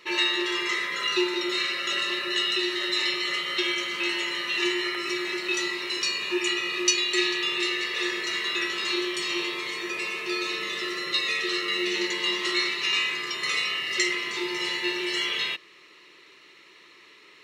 Cows grazing in the pasture, June 2017, Auvergne, France
cowbells, Field-recording